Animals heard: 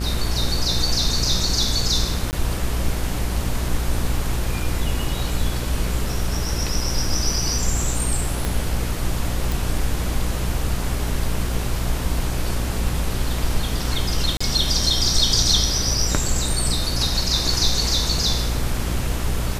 Blackburnian Warbler, Hermit Thrush, Ovenbird